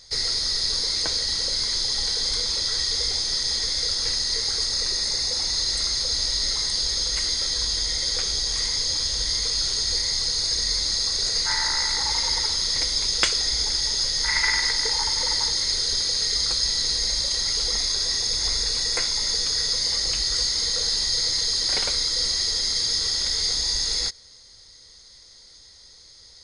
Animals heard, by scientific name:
Boana albopunctata